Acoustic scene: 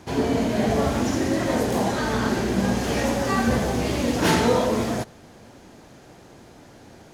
crowded indoor